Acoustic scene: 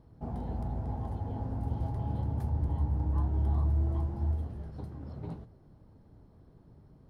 bus